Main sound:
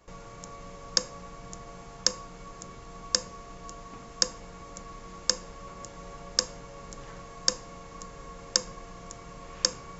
valve